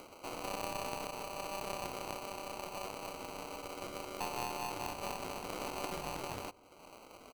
The Hourglass
I like to think of this sound as representing the story of someone, like Rip van Winkle, who falls asleep and wakes up many years.
Sounds used: